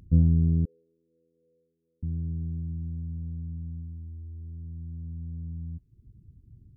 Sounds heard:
bass guitar, guitar, plucked string instrument, musical instrument, music